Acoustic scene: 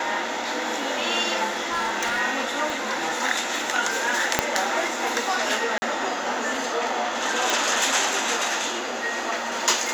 crowded indoor